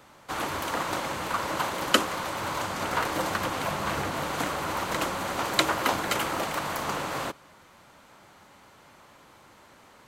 heavy rain decreasing
a bit of rain combined with typical city sounds like cars and tram. recorded from my apartment in the 4th floor.
rain, city, street